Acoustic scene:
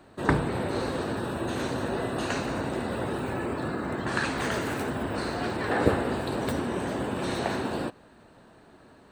park